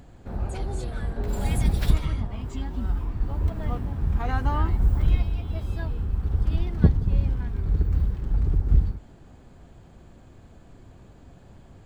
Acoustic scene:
car